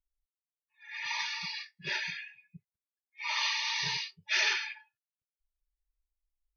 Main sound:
sigh